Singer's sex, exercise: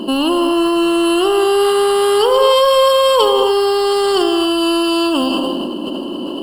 female, arpeggios